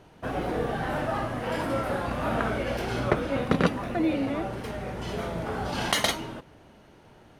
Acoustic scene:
restaurant